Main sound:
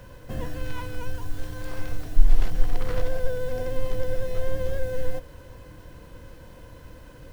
mosquito